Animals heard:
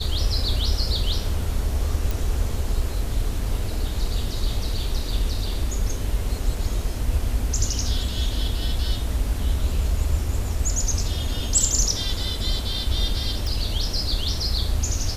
Black-and-white Warbler, Black-capped Chickadee, Common Yellowthroat, Ovenbird